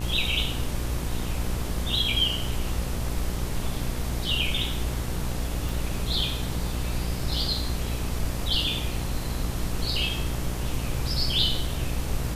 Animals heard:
Black-throated Blue Warbler, Red-eyed Vireo